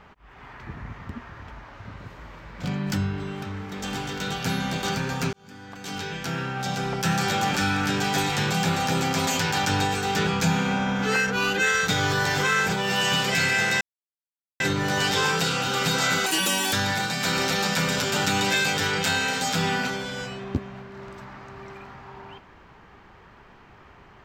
Easy going upbeat sound